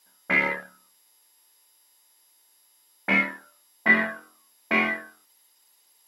hauptteil einzeln
harmonies with space between for sampling.
freehand, an1-x, syntheline, played, yamaha